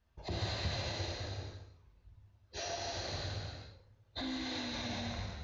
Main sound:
sigh